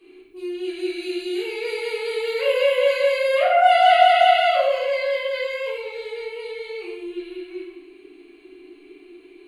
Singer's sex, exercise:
female, arpeggios